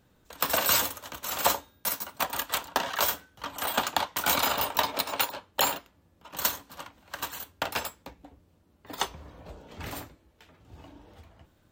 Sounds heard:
cutlery dishes, wardrobe drawer open close